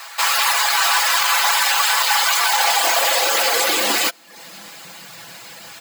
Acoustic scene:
kitchen